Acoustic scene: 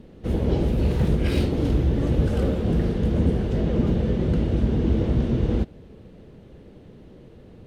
subway